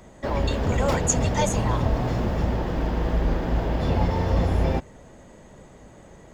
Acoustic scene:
car